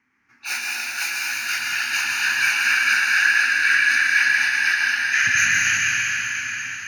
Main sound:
sniff